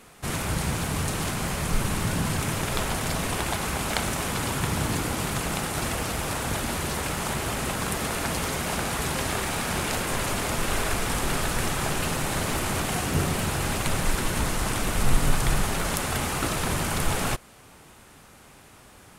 Rain Thunder From Window 01
Recorded with a Zoom H4n onboard microphones, spur of the moment kind of thing. No checking for an optimal recording position, or levels. I just switched it on, opened the window fully and started recording. The batteries were running on empty so I quickly caught as much as I could.